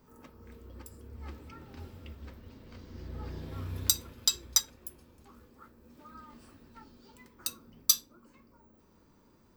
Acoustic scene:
kitchen